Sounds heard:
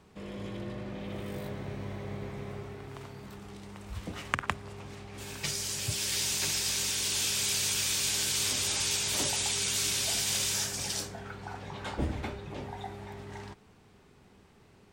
microwave, running water